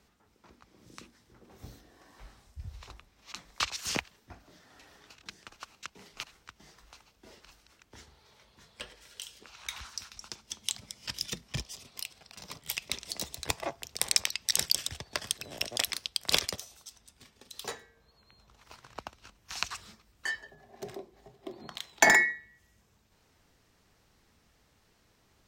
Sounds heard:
cutlery dishes, footsteps, microwave